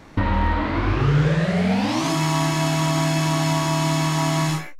Created with Granulab from a vocal sound. Less pusling added random panning. Lower frequency rising pitch.